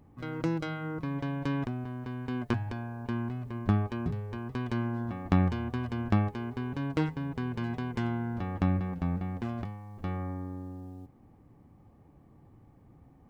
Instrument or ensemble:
acoustic guitar